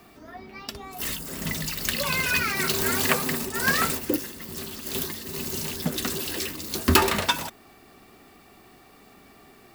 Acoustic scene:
kitchen